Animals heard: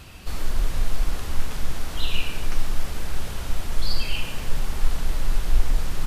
Eastern Wood pewee, Red-eyed Vireo